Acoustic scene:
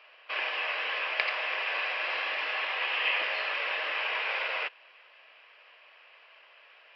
subway